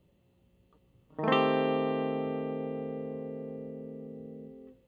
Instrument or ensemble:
electric guitar